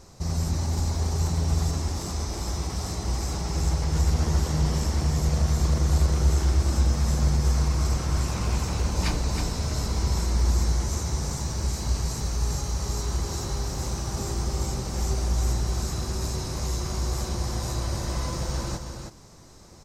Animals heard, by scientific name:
Megatibicen dealbatus